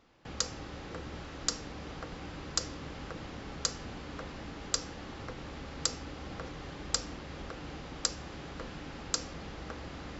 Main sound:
valve